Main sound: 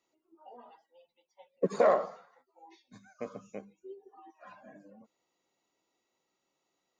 cough